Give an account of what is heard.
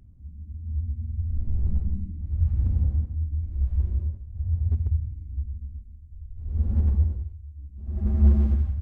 Two plates being scraped together by my webcam microphone, then I changed the pitch of the noise and played around with paulstretch in Audacity. Could be used for a horror or dark sci-fi setting.
Hey. I’ve moved my account.
Terror, Horror, Atmosphere, Scary, Evil, Halloween, Freaky